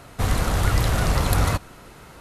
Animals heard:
Northern Cardinal, Red-winged Blackbird